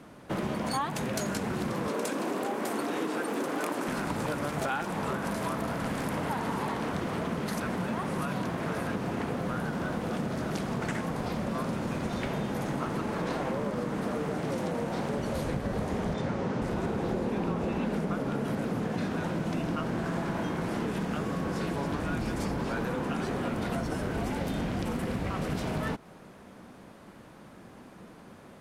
20100806.stockholm.street.ambiance
ambiance along the Strandvagen in Stockholm. Olympus LS10 recorder
ambiance, city, field-recording, footsteps, pedestrian, stockholm, talk, traffic, voices